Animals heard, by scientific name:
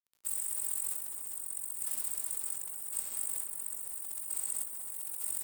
Tettigonia viridissima